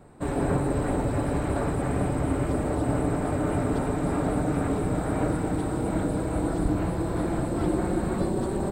FR.WindyCityTrip.17
soundscapes at hammerklavier's neighborhood